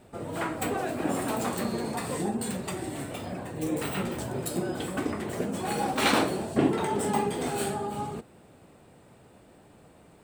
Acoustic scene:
restaurant